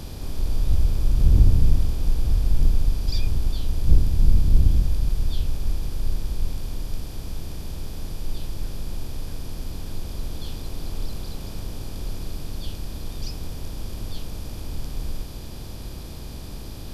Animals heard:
Hawaii Amakihi